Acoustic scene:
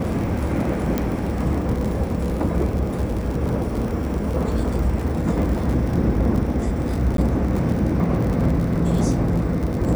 subway